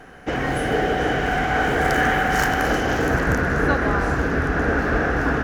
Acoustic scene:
subway